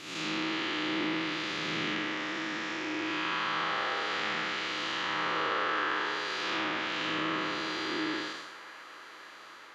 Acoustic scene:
restroom